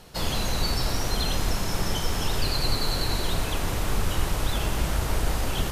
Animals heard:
Red-eyed Vireo, Winter Wren